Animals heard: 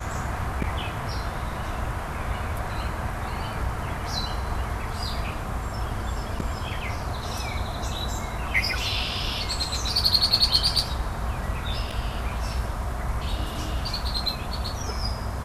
Gray Catbird, Red-winged Blackbird, Song Sparrow